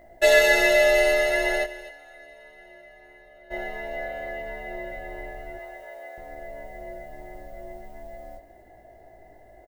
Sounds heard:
crash cymbal, cymbal, percussion, musical instrument, music